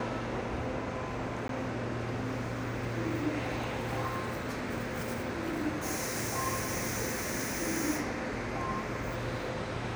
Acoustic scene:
subway station